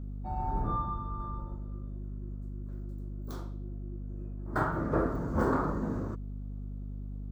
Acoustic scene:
elevator